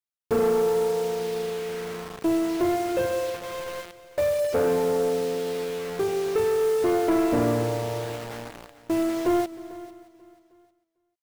As I providing in this track, using fl key with piano roll, has not-officially-considered to be recorded sound.